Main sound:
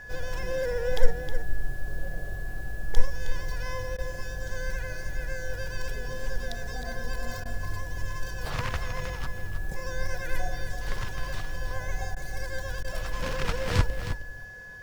mosquito